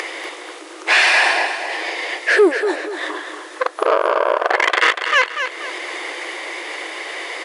insects chirp
Chirping squeaks made for monster baby wasps. General chirps, and some distressed squeaks.
creature, insect, monster, chirp, bug